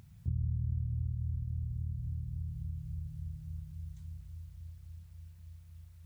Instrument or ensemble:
bass drum